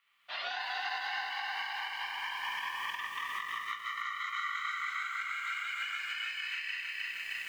Fade-in, Pitch up
Pitched up long fade-in effect, space ship flying style.
effect, fade-in, pitch, soundesign, spaceship